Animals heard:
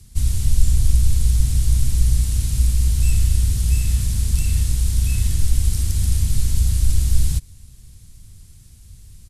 Yellow-bellied Sapsucker